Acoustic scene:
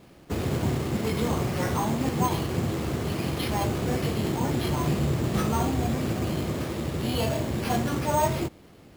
subway